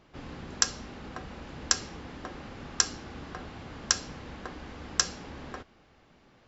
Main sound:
valve